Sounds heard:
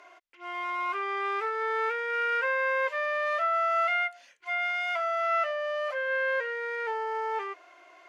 wind instrument and woodwind instrument, musical instrument, music